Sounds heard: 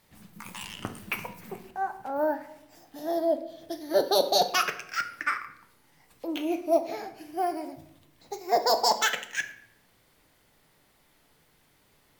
laughter, human voice